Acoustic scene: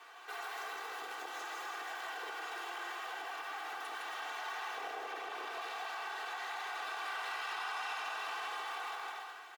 residential area